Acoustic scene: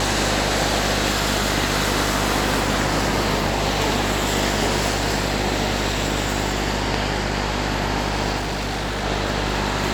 street